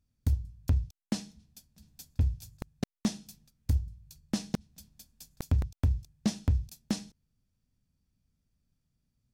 Spiffy Spank
Drum loop, 70 bpm, 4/4, 2 bars, reassembled with ReCycle.
drums, loop